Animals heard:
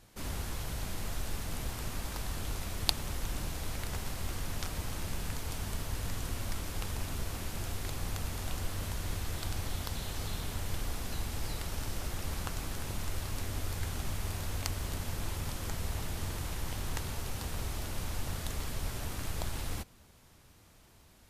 Black-throated Blue Warbler, Ovenbird